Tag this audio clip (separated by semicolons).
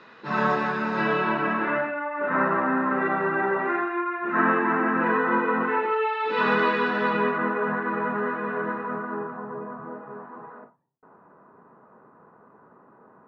fantasy; levelup; adventure; rpg; game; success; victory; piano